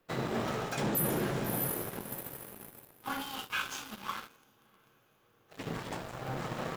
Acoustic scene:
elevator